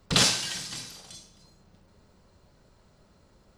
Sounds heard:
shatter, glass